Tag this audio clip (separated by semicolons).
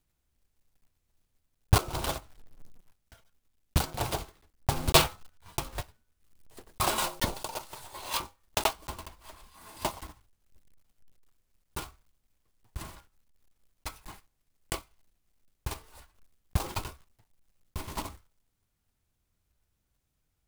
aluminum; clang; clank; drop; hit; impact; metal; metallic; plate